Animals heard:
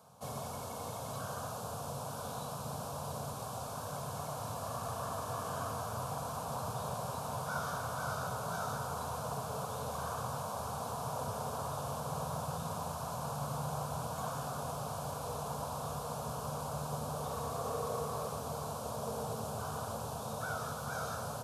American Crow, Red-bellied Woodpecker, unidentified bird